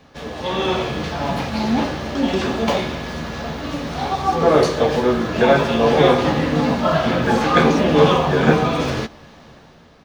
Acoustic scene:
cafe